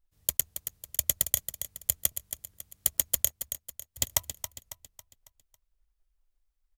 Mouse clicking 004
High quality recording of a computer mouse...
click, clicking, clicks, desktop, mouse, sfx, sound